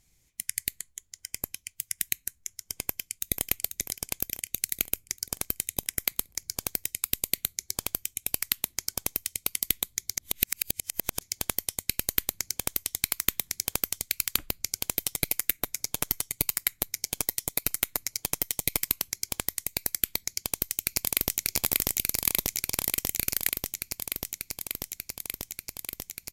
A stereo recording of the ratchet on a Carpenters Brace (As in bit and brace). Zoom H2 front on-board mics.